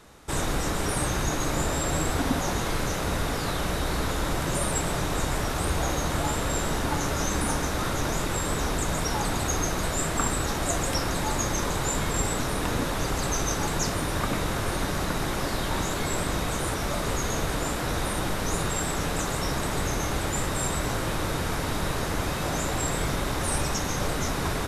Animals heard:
Steely-vented Hummingbird